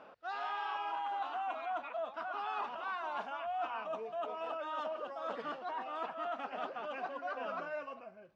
Laughter cues recorded with the male members of the cast of the play "Charley's Aunt", July 2019.